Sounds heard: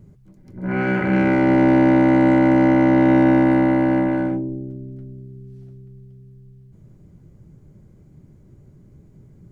bowed string instrument, musical instrument, music